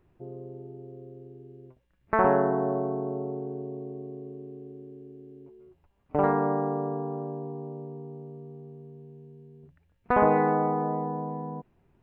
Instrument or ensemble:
electric guitar